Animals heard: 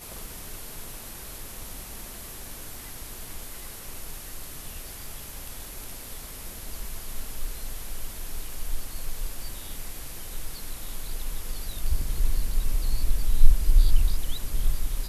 Eurasian Skylark